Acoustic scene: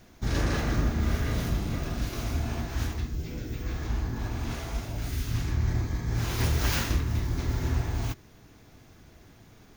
elevator